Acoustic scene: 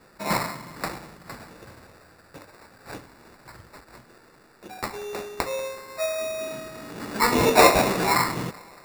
elevator